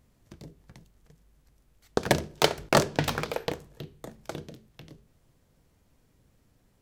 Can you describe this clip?
Dropping a plastic bicycle splatter guard on the floor.
Recorded with Zoom H2. Edited with Audacity.